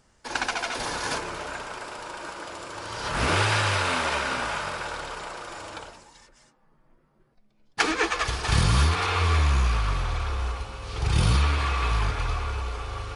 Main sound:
car